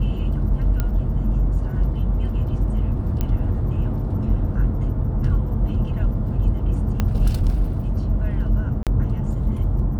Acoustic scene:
car